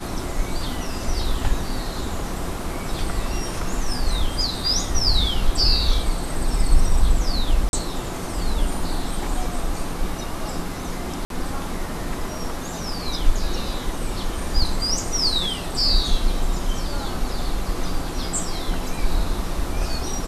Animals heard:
Rufous-collared Sparrow, Yellow-faced Grassquit